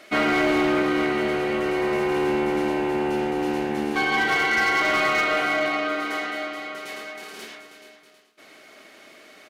Futuristic Threathing March
Synth, bass strings, digital snare, futuristic sound effects. Haunting, threatening, spooky.
dark, idm, piano, glitch, futureistic, space, star, approaching, threatening, spooky, haunting, haunted, evil, planetary, war, spook, threatning, sound-effects, fx, spacy, stars, beat, future, threat, futuristic, march